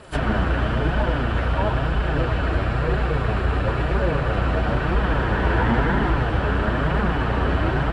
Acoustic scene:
street